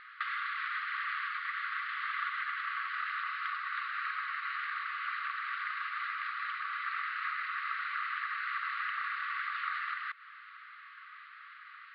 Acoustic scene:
park